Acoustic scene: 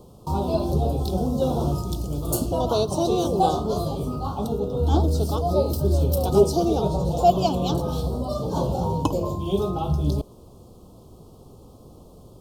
crowded indoor